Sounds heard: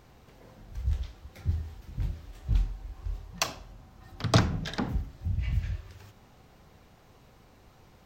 door open close, footsteps, light switch, window open close